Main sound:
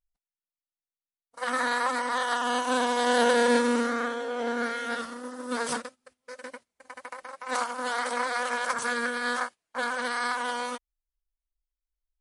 insect buzz